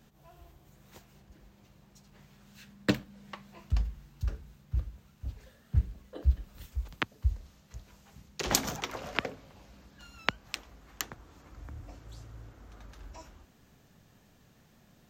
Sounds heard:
footsteps, window open close